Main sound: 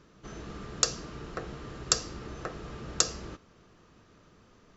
valve